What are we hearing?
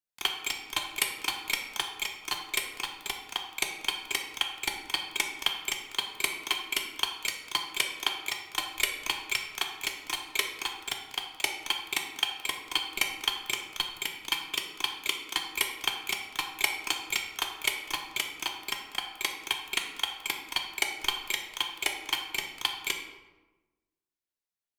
the ticking of an old alarm clock, recorded in the middle of the night
clock, alarm-clock, ticking